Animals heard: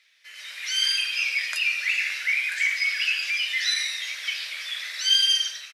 Apapane, Iiwi, Red-billed Leiothrix